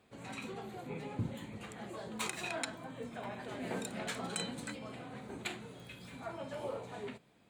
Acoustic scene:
restaurant